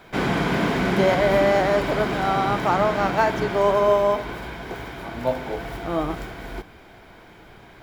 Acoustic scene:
subway station